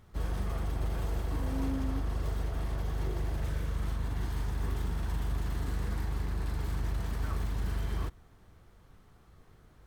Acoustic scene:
bus